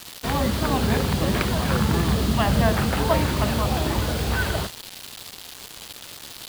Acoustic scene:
park